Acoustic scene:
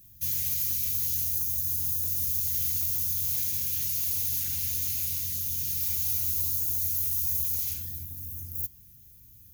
restroom